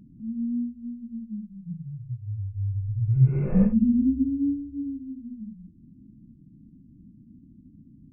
Weird wobbling synth noise
creepy, experimental, noise, odd, scary, sinister, strange, synth, voice, weird, wobbling